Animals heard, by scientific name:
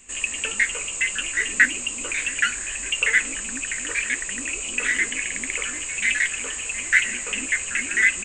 Boana bischoffi, Boana faber, Leptodactylus latrans, Sphaenorhynchus surdus